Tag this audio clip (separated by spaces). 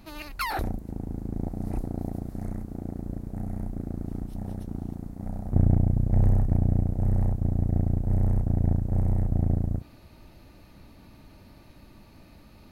miaow purring stereo